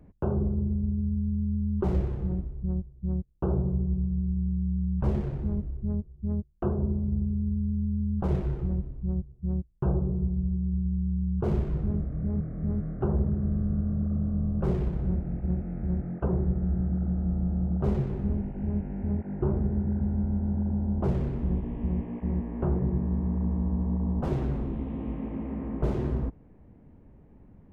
Atmospheric industrial loop #2
You can use this loop for any of your needs. Enjoy. Created in JummBox/BeepBox.